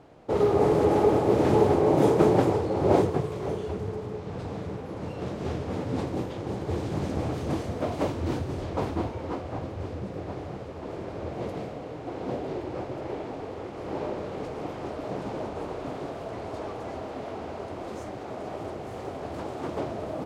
Atmo Paris Subway
A walk into a Paris metro-ride in Mid Side Stereo.
subway, platform, tube, arrival, announcement, railway, train, France, underground, metro, Paris, rail, departing, departure, doors-closing, station, field-recording